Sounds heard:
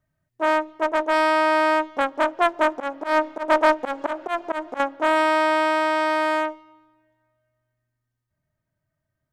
brass instrument, musical instrument, music